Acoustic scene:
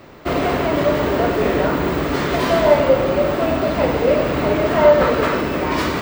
restaurant